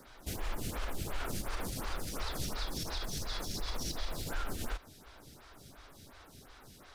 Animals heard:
American Crow, Ovenbird